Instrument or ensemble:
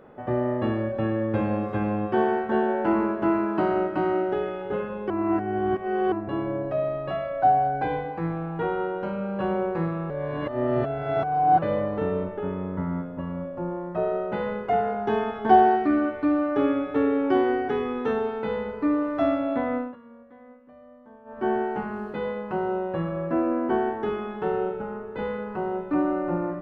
solo piano